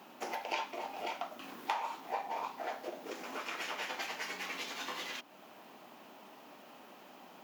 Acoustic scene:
restroom